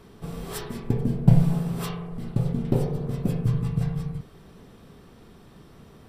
metal arythmic hits
hitting in metal can, good stuff to slice, H4 stereo rec
metal, hits, ambient